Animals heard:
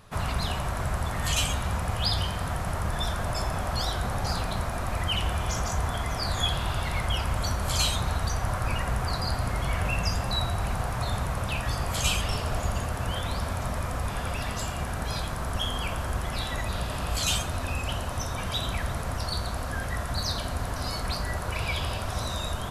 Common Grackle, Gray Catbird, Red-winged Blackbird